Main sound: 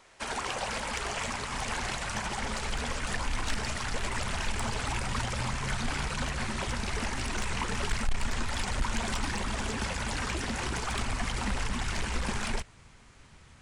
stream or river